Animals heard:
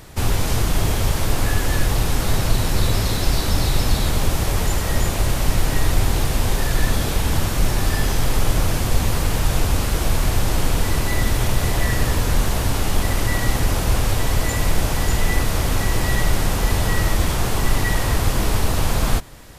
Black-throated Green Warbler, Blue Jay, Ovenbird